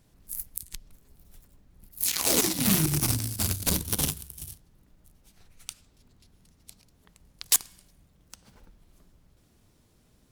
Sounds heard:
packing tape and duct tape, tearing, domestic sounds and home sounds